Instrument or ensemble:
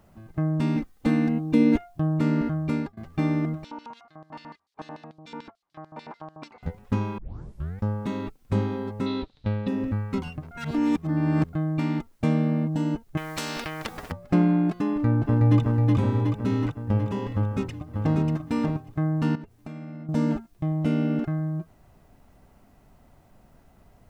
acoustic guitar